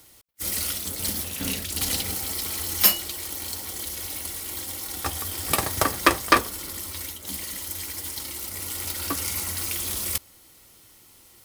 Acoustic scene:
kitchen